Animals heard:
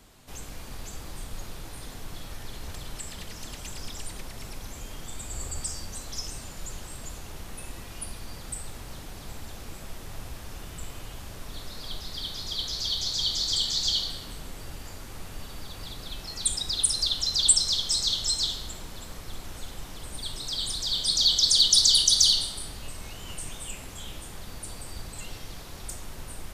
Black-throated Green Warbler, Eastern Chipmunk, Ovenbird, Scarlet Tanager, Unknown Mammal